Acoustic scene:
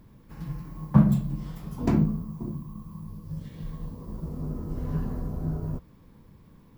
elevator